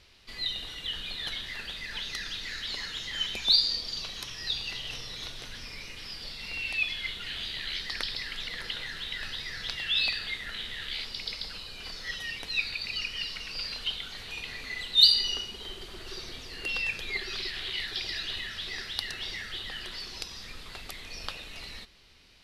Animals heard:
Apapane, Hawaii Amakihi, Iiwi, Northern Cardinal